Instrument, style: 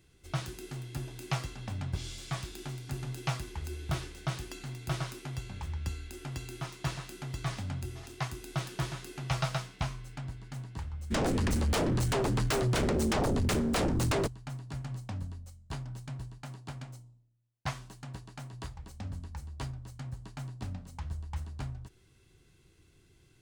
drum kit, latin